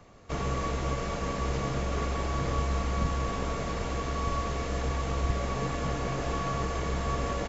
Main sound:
fan